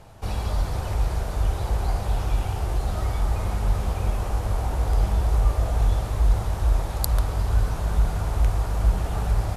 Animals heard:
Swamp Sparrow